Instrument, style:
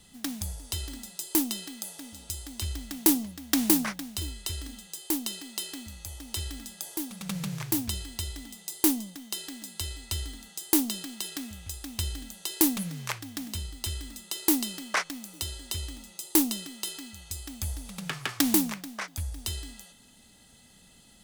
drum kit, afrocuban